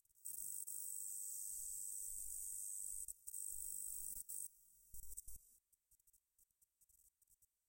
An air ionizer working.
Recorded by Sony Xperia C5305.